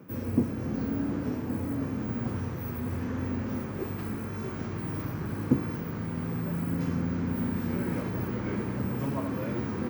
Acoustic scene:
bus